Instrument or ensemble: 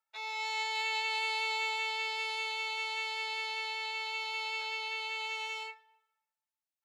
violin